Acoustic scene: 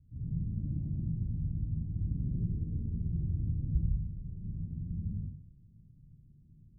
crowded indoor